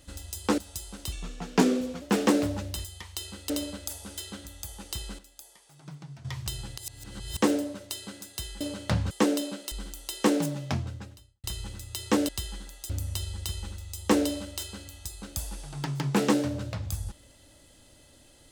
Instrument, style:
drum kit, afrocuban